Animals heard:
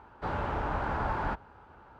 Blue-headed Vireo